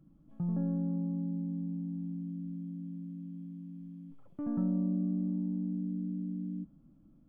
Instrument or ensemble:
electric guitar